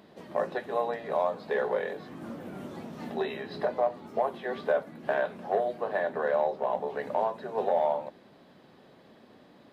Exiting the Statue of Liberty/Ellis Island Ferry
announcement, boat, conversation, disembark, ellis-island, english, exit, female, ferry, field-recording, male, people, speech, statue-of-liberty, talk, voice, voices